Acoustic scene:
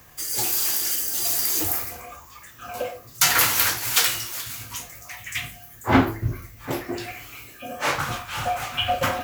restroom